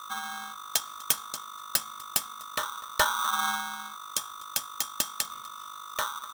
METAL CANDLE HOLDER RHYTHM 2 bars
A Metal Candle Holder that I played a 2 bar rhythm in 4/4 on.